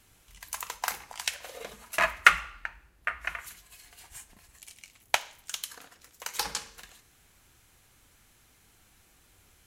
Various sounds with ice cubes.
ice-sounds, ice-cubes, ice